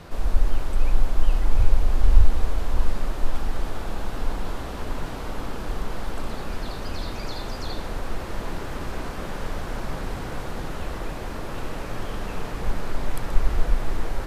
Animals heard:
American Robin, Ovenbird